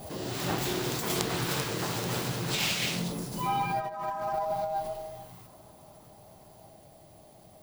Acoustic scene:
elevator